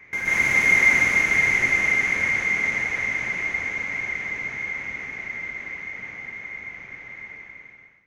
SteamPipe 3 GhostBlow E5
This sample is part of the "SteamPipe Multisample 3 GhostBlow" sample
pack. It is a multisample to import into your favourite samples. A pad
sound resembling the Ghost blow preset in the General Midi instruments
from several manufacturers. In the sample pack there are 16 samples
evenly spread across 5 octaves (C1 till C6). The note in the sample
name (C, E or G#) does not indicate the pitch of the sound but the key
on my keyboard. The sound was created with the SteamPipe V3 ensemble
from the user library of Reaktor. After that normalising and fades were applied within Cubase SX & Wavelab.
industrial, multisample, ambient, pad, blow, reaktor, atmosphere